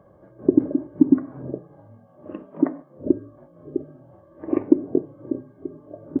boiling pudding
boiling budyń sound (pudding?)